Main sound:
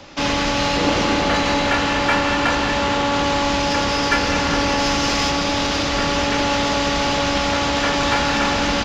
fan